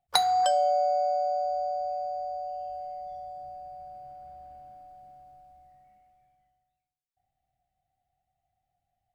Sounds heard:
doorbell, door, domestic sounds and home sounds, alarm